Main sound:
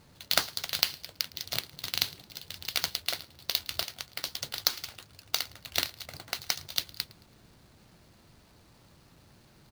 fire